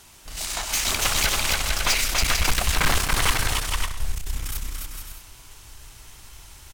This is a mix of 3 different people turning book pages, like say in a library.
multiple, page, pages, turning